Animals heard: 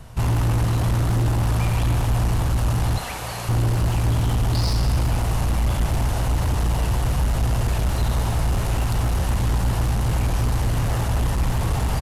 American Woodcock, Gray Catbird